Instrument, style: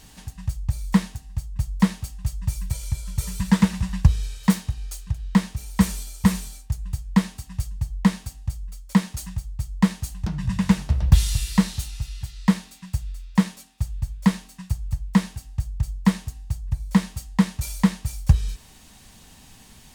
drum kit, rock